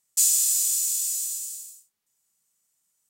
OHH RD-6
Samples from my Behringer RD-6 SR analog drum machine, which is a clone of the legendary ROLAND TR-606. BD, SD, CLAP, CHH, OHH, CYMBAL, LT, HT.
Recorded with a Behringer UMC 404 HD.